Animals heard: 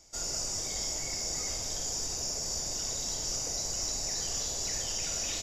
Buff-breasted Wren, unidentified bird